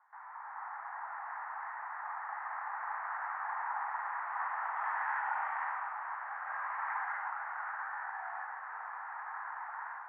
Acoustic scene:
street